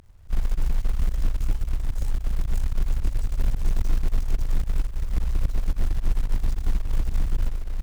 Off an ipod touch field recording of muffled ferry engine, people talking in the passenger lounge